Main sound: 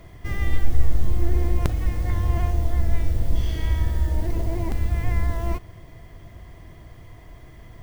mosquito